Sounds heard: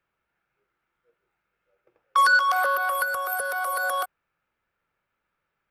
phone ringing